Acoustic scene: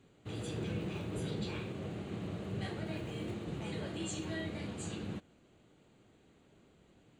subway